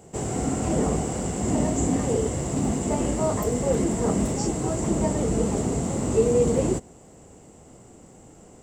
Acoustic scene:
subway